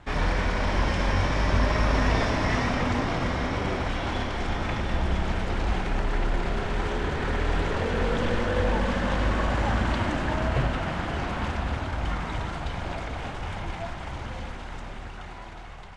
Alanis - Plaza de la Salud
Date: February 23rd, 2013
The sound of Plaza de la Salud in Alanis (Sevilla, Spain) in a cold winter evening. There are some bars around, with not many people inside.
Gear: Zoom H4N, windscreen
Fecha: 23 de febrero de 2013
El sonido de la Plaza de la Salud en Alanís (Sevilla, España) una noche fría de invierno. Hay algunos bares alrededor, no con demasiada gente dentro.
Equipo: Zoom H4N, antiviento
Espana, calle, cars, field-recording, grabacion-de-campo, plaza, traffic, trafico, village